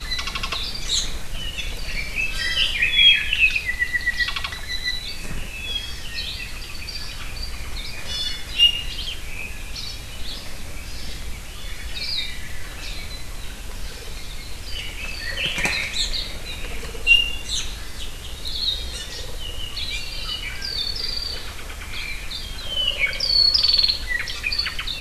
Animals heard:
Apapane, Hawaii Amakihi, Iiwi, Omao